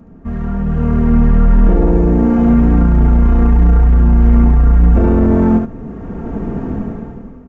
Moody Piano/Strings Chord Progression